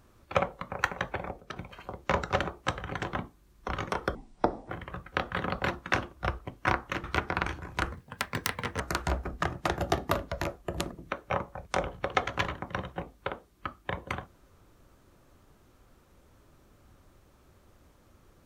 Scratching with Fingernails
Scratching fingernails on a solid wooden surface.
I'd love to hear it in action.
fingernail, scratch, scratching, wood